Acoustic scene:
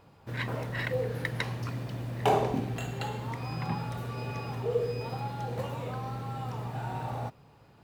restaurant